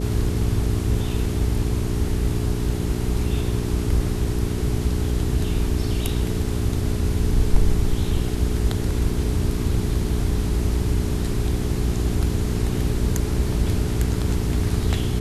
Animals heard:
unidentified bird